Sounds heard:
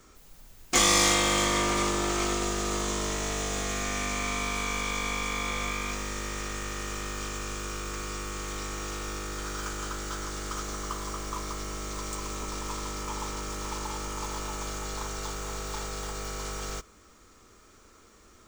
coffee machine